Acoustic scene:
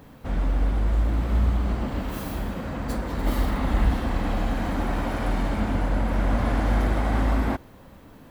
street